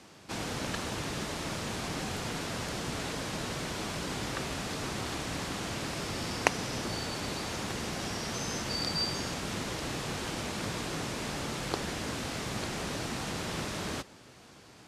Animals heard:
Black-throated Green Warbler